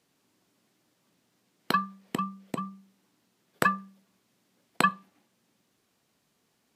Cartoon Plug
Searched everywhere for this sound and was astonished not to find it. Very basic slap of the bare palm over the opening of an empty glass bottle, while holding the bottle in the other hand.
I don't have good equipment or environment, but I figured you all could use it anyway if there's nothing else out there.
Recorded with iPhone 4S built-in mic.
hit, pling, glass, plop, bottle, bop, smack, hand, palm, empty, glass-bottle, plug, cartoon, slap, pop